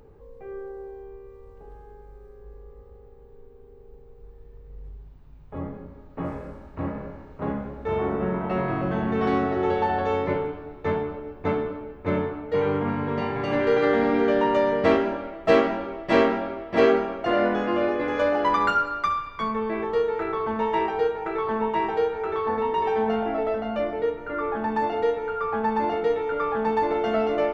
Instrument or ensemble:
solo piano